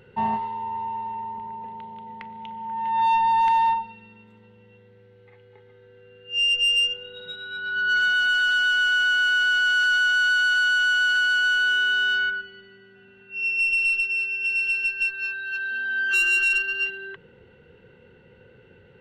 Coupled Guitar
Coupled Fender Deluxe Telecaster using a Fender Deville.
deville, fender, guitar, telecaster